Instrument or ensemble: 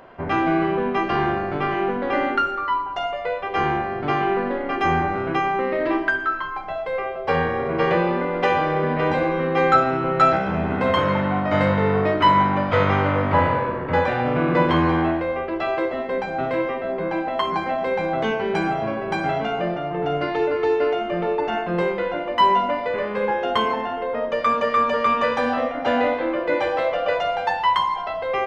solo piano